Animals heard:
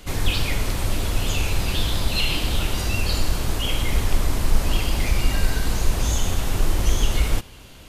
Red-eyed Vireo, Scarlet Tanager, Wood Thrush